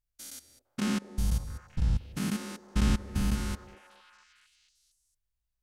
A generic pop/rock drum loop created using a free MIDI software.